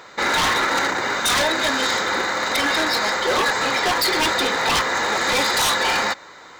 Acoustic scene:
bus